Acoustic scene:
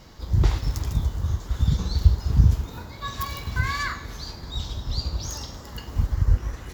park